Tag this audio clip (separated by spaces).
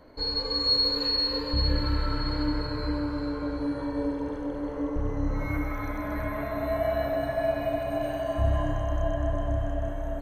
Halloween ghost music